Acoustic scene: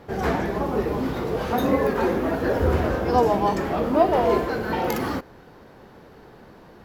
restaurant